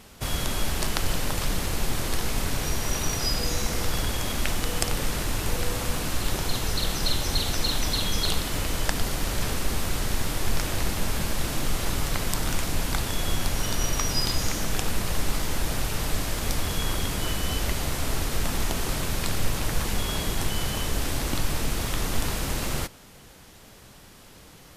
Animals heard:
Black-capped Chickadee, Black-throated Green Warbler, Mourning Dove, Ovenbird